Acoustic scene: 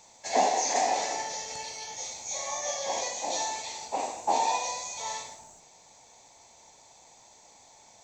subway